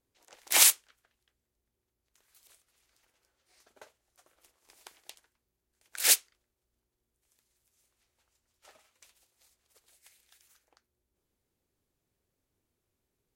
Assorted paper sounds.
crumple, news, paper, rip